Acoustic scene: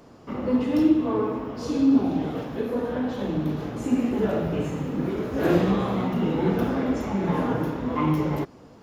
subway station